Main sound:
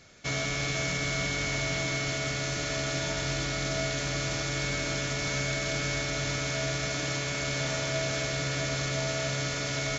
pump